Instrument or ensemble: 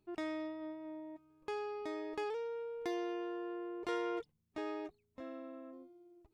acoustic guitar